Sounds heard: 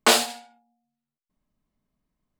snare drum, drum, percussion, musical instrument, music